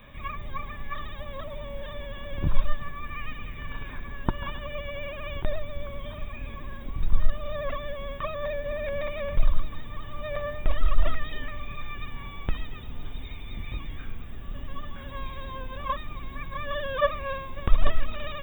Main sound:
mosquito